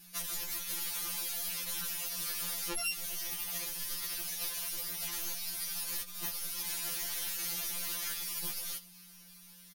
Glitch - Star OCean
These Are Some Raw Data. Everyone Knows that Trick, Here's My take on it, Emulators (your Favorite old school RPG's), Open LSDJ in Audacity, Fun Fun.
cyber, distortion, glitch, data, snes, audacity